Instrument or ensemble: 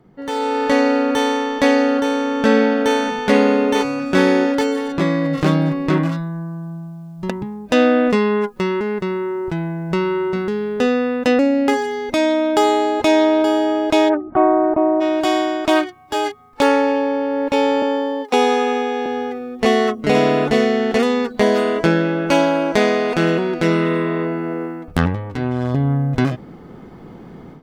acoustic guitar